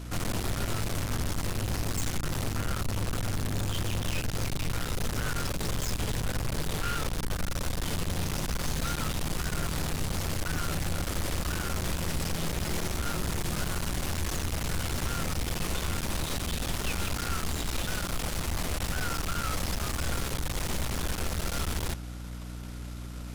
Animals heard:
Blue-gray Tanager, Laughing Falcon